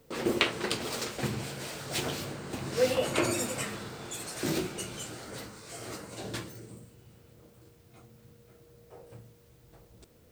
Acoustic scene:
elevator